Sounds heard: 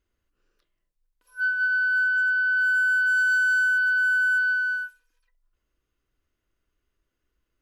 wind instrument and woodwind instrument, musical instrument, music